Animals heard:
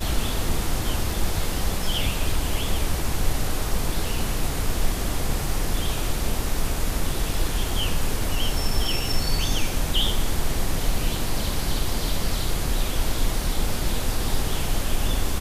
Black-throated Green Warbler, Ovenbird, Red-eyed Vireo, Scarlet Tanager